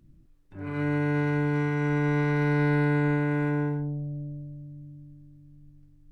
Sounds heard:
bowed string instrument, musical instrument, music